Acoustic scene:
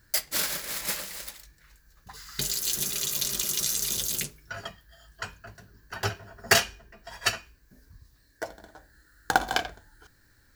kitchen